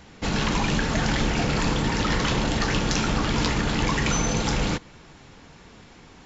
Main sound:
pump